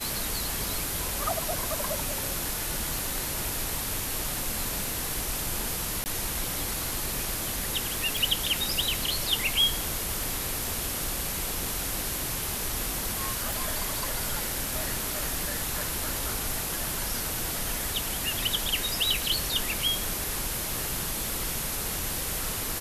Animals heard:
House Finch, Wild Turkey